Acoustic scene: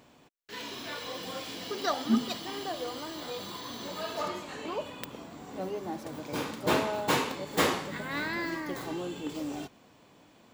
cafe